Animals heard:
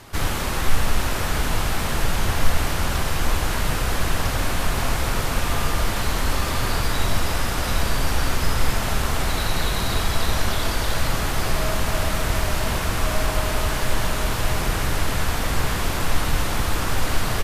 Winter Wren